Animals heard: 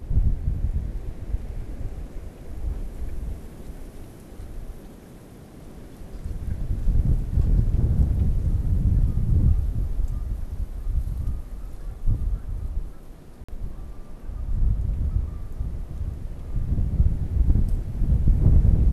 Canada Goose